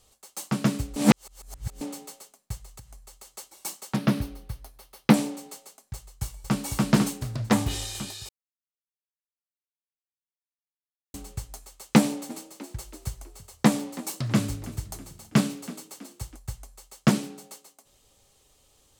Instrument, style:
drum kit, rock